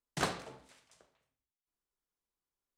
Recording of a variety of pieces of wood falling onto other pieces of wood. Was originally recorded for smashing sound effects for a radio theater play. Cannot remember the mic used, perhaps SM-58, or a small diaphragm condenser; but it probably went through a Sytek pre into a Gadget Labs Wav824 interface.
wood, clean